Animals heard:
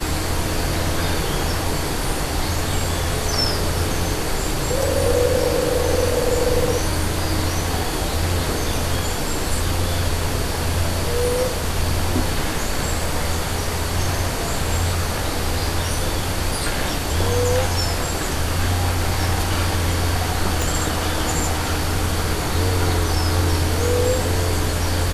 Red-headed Barbet, White-tipped Dove